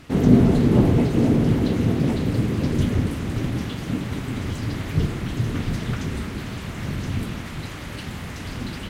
Rolling Thunder Dec 2007 3
This recording is more rain than thunder. Rain on paving with thunder. I will upload the uncompressed version if anyone is interested.
field-recording, thunder, atmosphere